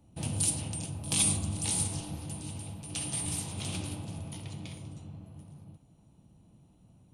Pitch, time stretch an Doppler processes plus re-verb, for the final job. Created for a live music based performance ("Els amants de Lilith" -Lídia Pujol 2007)
terror, chain